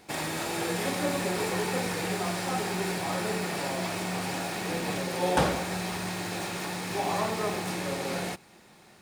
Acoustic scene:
cafe